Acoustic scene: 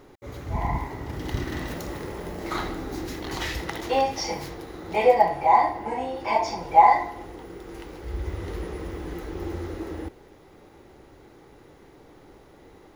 elevator